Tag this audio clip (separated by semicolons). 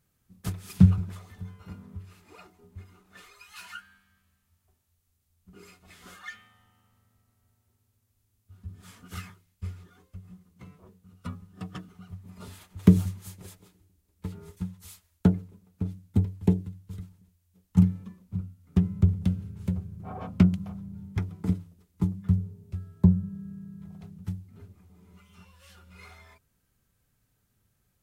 acoustic; cello; foley; grab; grabbing; guitar; handling; hollow; instrument; knock; knocking; manipulation; moving; piccolo; rub; rubbing; strings; violin; wood